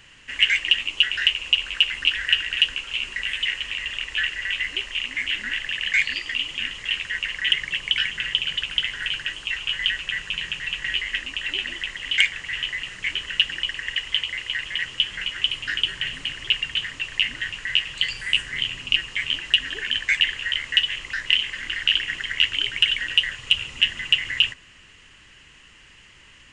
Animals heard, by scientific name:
Boana bischoffi, Dendropsophus minutus, Leptodactylus latrans, Sphaenorhynchus surdus